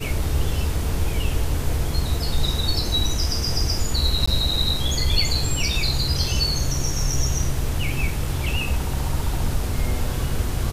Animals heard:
American Robin, Downy Woodpecker, Hermit Thrush, Winter Wren